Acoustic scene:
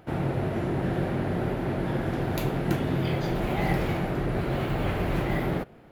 elevator